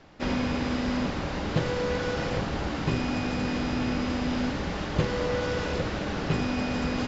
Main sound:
slide rail